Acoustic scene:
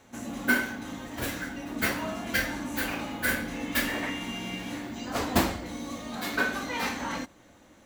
cafe